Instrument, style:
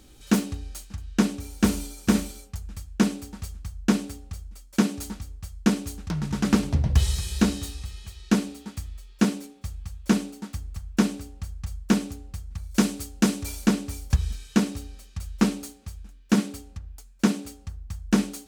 drum kit, rock